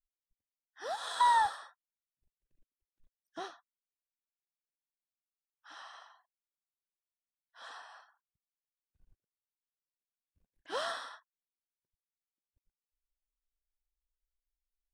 Woman's harmonics - gasps
A various series of gasps with woman's harmonics, ranging from surprised to pain.